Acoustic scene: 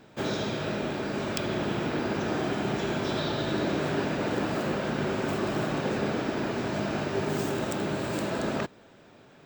subway station